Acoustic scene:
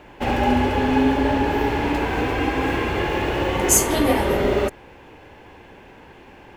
subway